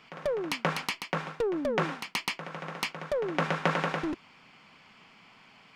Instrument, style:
drum kit, funk